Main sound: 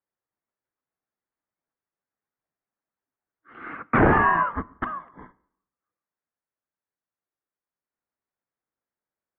cough